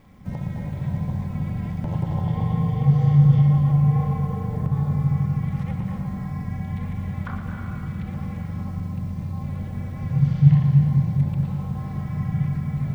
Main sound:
mosquito